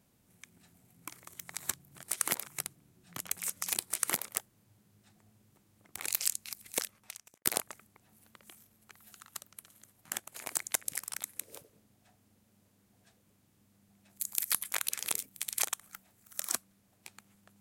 Candy Wrapper Foley!